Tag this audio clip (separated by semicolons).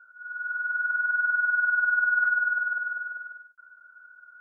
terror; thrill